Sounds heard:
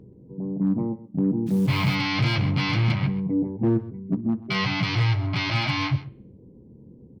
guitar, plucked string instrument, musical instrument, music